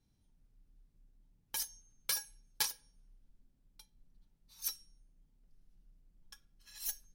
Two chef's knives sliding against each other
Sliding two big kitchen knives against each other, to get that cinematic "knife coming out of the scabbard" sound. Some good decay. Could be used for medieval, ninja, horror or kitchen sounds.
blade, clang, clank, cut, cutlery, fight, hit, horror, horror-movie, impact, kitchen, knife, knife-fight, knight, knives, medieval, metal, metallic, ninja, scabbard, slice, stab, steel, sword, sword-fight